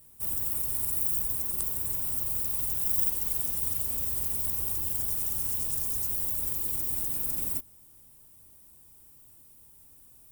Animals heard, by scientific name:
Chorthippus apricarius